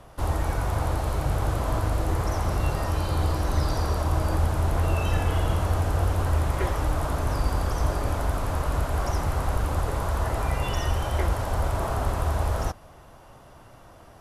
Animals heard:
Eastern Kingbird, Red-winged Blackbird, Wood Thrush